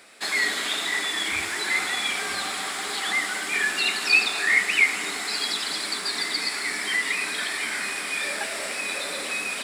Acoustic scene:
park